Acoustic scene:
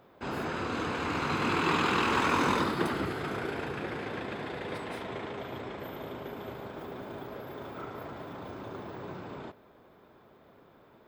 street